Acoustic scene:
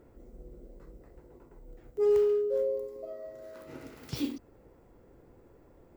elevator